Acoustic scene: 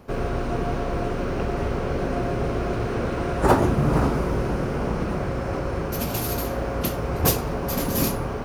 subway